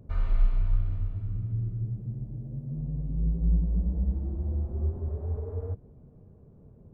Strange space sweep with some out space ambiance. All done on my Virus TI. Sequencing done within Cubase 5, audio editing within Wavelab 6.